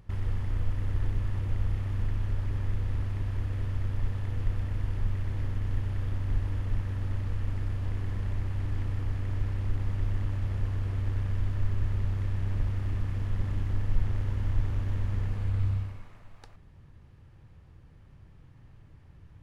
A recording of my fan being on. Recorded using the Zoom H4N device
background, buzz, drone, fan, h4n, hum, noise, recording, self-recorded, zoom